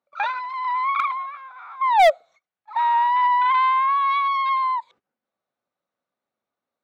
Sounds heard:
squeak